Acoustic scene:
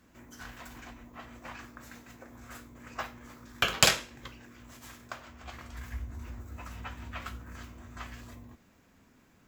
kitchen